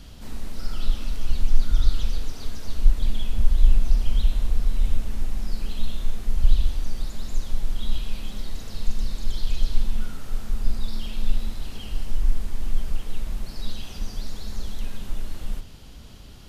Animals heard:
American Crow, Chestnut-sided Warbler, Eastern Wood pewee, Ovenbird, Red-eyed Vireo